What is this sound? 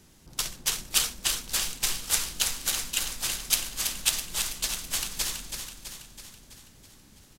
Steps on grass.
steps, foley